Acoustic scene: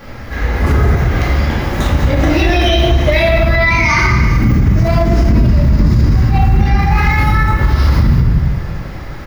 residential area